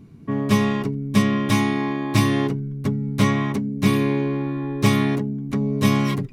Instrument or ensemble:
acoustic guitar